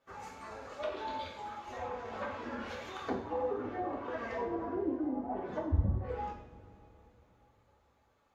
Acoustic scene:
crowded indoor